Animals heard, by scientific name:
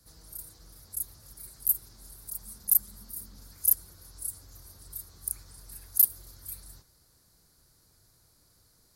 Pholidoptera griseoaptera